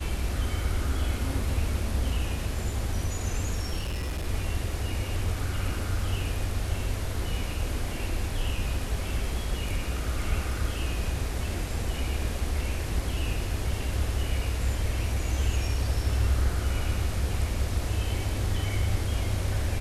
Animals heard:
American Robin, Brown Creeper, unidentified bird